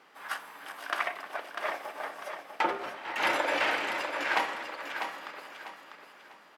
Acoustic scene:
kitchen